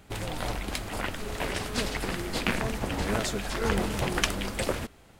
Break check at a station, echoey announcements in Russian. Yerofey Pavlovich station
On platform. Train break check, metal-on-metal. Mallets hitting train parts. Bright cling sounds and mellow klongs. Echoey announcements. Someone asks if I'm Russian. Recorded with Tascam DR-40.
bright, field-recording